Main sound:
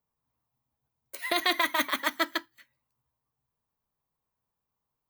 laughter